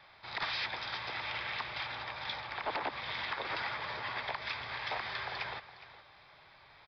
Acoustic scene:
elevator